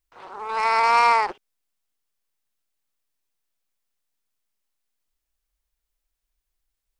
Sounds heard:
meow, cat, domestic animals and pets, animal